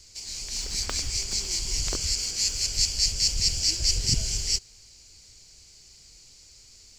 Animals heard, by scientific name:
Cicada orni